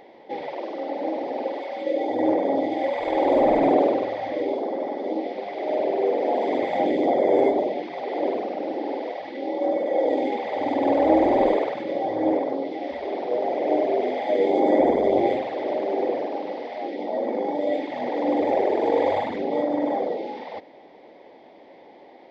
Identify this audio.
Weird ambient melody.
sci-fi, scary, space, weird, drone, ambient, industrial, atmosphere